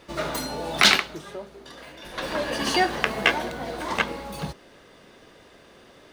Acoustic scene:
restaurant